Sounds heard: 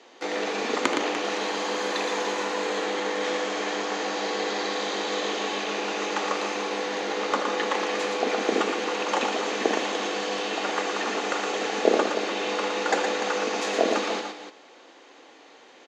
coffee machine, microwave